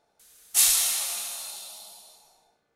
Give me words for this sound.
Slips air release v2
Air pressure release from a piece of mechanical equipment on an oil rig